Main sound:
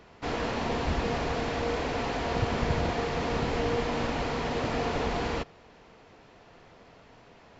fan